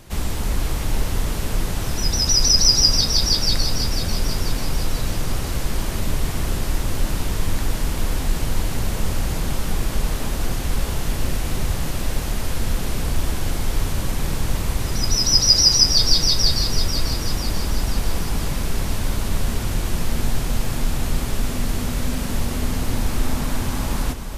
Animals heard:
Yellow-rumped Warbler